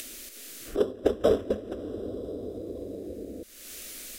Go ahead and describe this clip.
Releasing a Minolta reflex-camera. Recording pitched down to approximately 20 percent of original speed, giving the impression of a big machine whose mechanical parts move in a rhythmic way while producing something in an ample industrial hall. Vivanco EM216, Marantz PMD671.